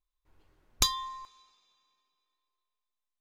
C5note (Glass)
Water glass struck by chopstick. Notes were created by adding and subtracting water. Recorded on Avatone CV-12 into Garageband; compression, EQ and reverb added.
clear-note, fast-attack, single-note, strike, medium-release, Water-glass